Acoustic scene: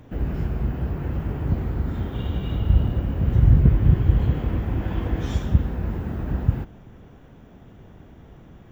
residential area